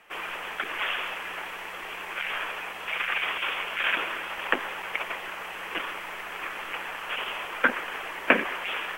field-recording2
Recorded on Samsung phone in front of a construction site. Using phone only and then recorded with magnetic pickup into cool edit and mastered.
test, field-recording, lofi, cell, phone